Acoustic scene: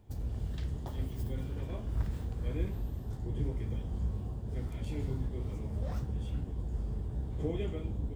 crowded indoor